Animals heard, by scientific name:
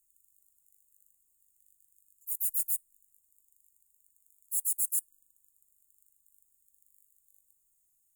Phyllomimus inversus